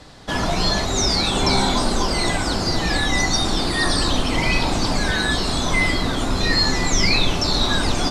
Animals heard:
Rufous-collared Sparrow, Yellow-backed Oriole